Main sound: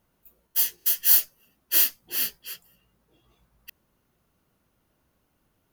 sniff